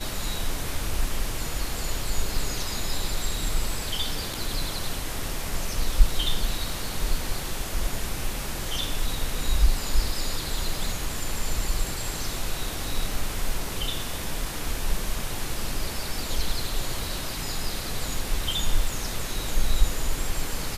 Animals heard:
Golden-crowned Kinglet, Mountain Chickadee, Western Tanager, Yellow-rumped Warbler